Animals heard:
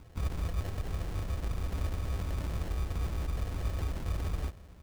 Red-breasted Nuthatch, Unknown